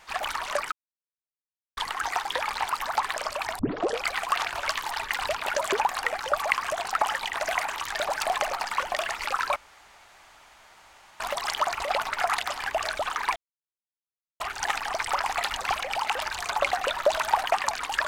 national water 06
One in a series of recordings of a small stream that flows into the Colorado River somewhere deep in the Grand Canyon. This series is all the same stream but recorded in various places where the sound was different and interesting.